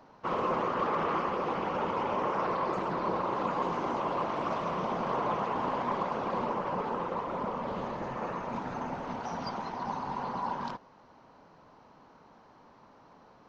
im open window Record morning in the russia
bird, wild, morning, nature, field-recording, city, birds, forest, russia